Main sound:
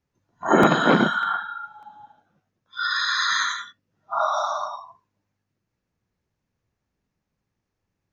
sigh